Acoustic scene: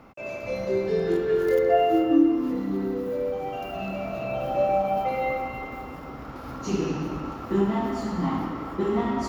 subway station